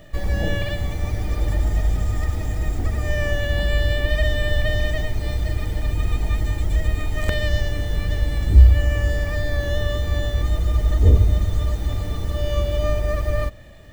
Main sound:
mosquito